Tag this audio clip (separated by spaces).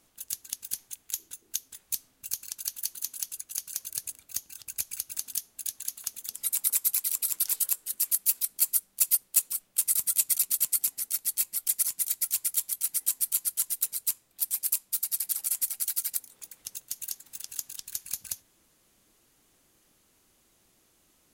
barber hairdresser sharpening shearing